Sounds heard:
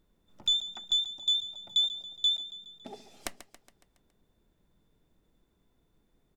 typing, domestic sounds and home sounds